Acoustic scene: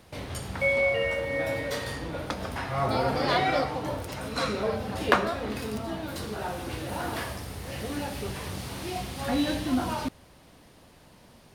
restaurant